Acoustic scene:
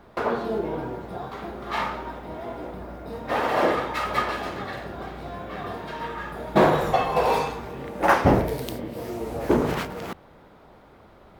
cafe